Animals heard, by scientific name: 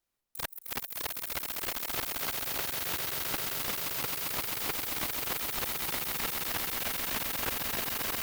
Decticus verrucivorus